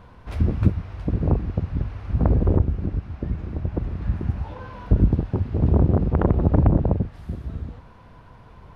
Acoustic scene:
residential area